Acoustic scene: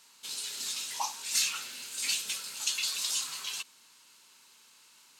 restroom